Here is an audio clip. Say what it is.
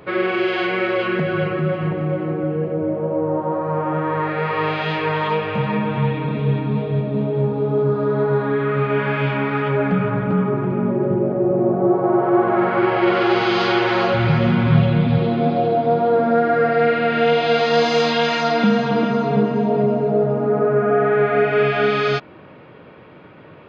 guitar overthesea
electric guitar throw guitar rig software